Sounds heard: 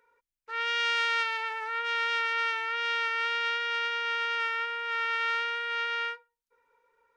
trumpet, brass instrument, musical instrument, music